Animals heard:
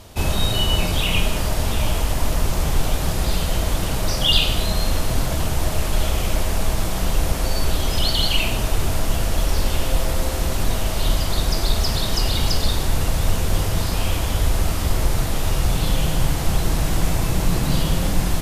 Hermit Thrush, Ovenbird, Red-eyed Vireo